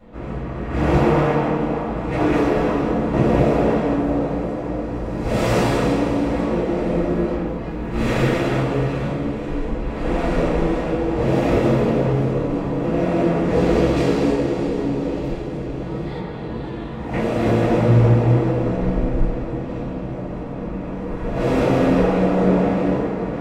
under the bridge
I placed my mics under the Hawthorne Bridge in Portland where the road surface changes from normal pavement to a metal grate which makes an interesting noise when cars drive on it.
Recorded with AT4021 mics into a modified Marantz PMD661.
field-recording, oregon, cars, people, city, bridge, trucks, portland, phonography, grate, vibrate, traffic